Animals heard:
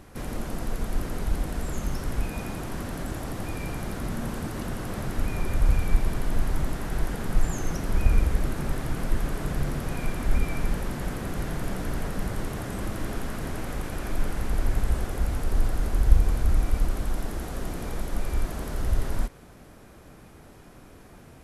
unidentified bird